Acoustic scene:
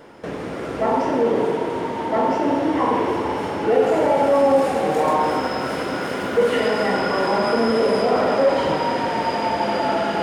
subway station